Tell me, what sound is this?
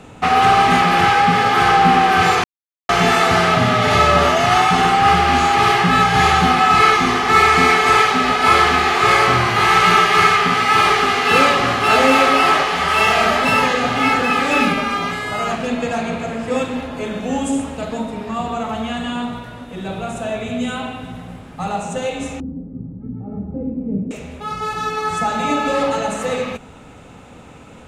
huelga banco de chile 04 - a punto de marchar con batucadas y sirenas
vuvuzelas in crecendo
sirenas de megáfono
pitos
batucada
animador avisa el comienzo de la marcha
se tapa en vuvuzelas
banco, crowd, huelga, people, protesta, santiago, sirenas